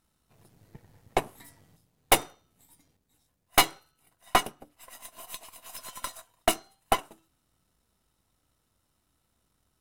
metal clanks
clang, clank, impact, metallic, ting